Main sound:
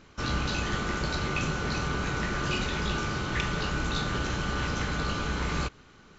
pump